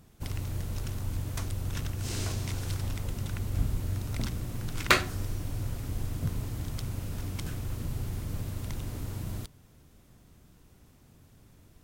Snapping Rubber Gloves
backdrop, background